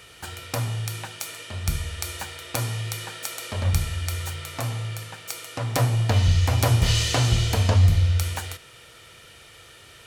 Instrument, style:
drum kit, latin